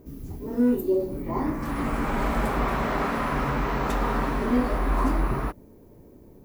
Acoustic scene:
elevator